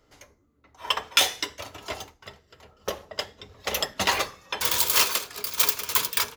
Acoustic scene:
kitchen